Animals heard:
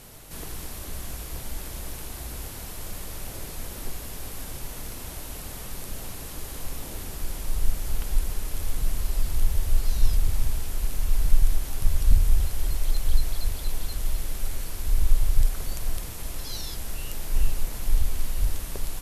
Hawaii Amakihi